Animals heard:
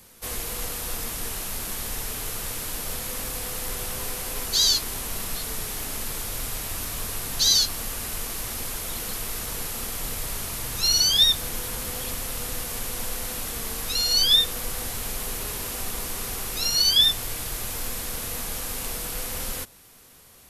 Hawaii Amakihi